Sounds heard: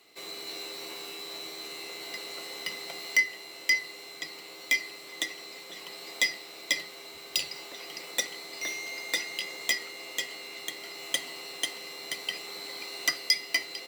cutlery dishes, phone ringing, vacuum cleaner